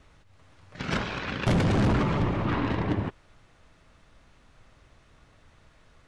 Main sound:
thunder